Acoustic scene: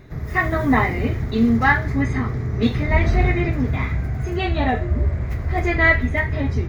bus